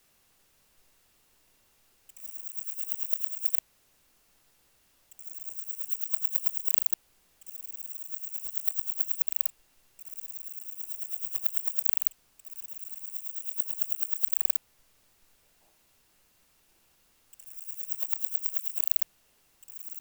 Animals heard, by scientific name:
Parnassiana tymphrestos